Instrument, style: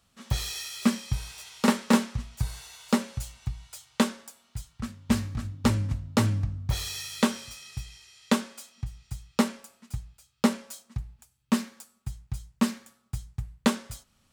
drum kit, rock